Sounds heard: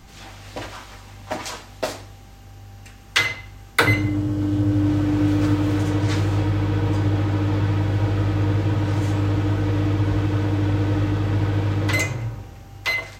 footsteps, microwave